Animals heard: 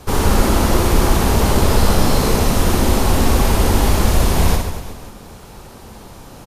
Black-throated Blue Warbler